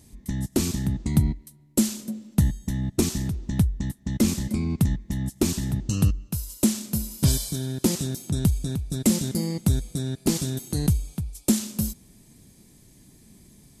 recorded from my yamaha psr... i was bored and, this is the result... for some reason it reminded me of super nintendo... lol
video-game, sounds, groove, i-was-bored, game, sound, boredom, slap-bass